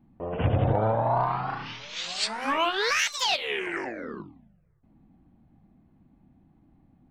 U picku materinu! Serbian slang edited to a fascinating sound.
machine, materinu, picku, serbian, start, starting, U, vocal, wobble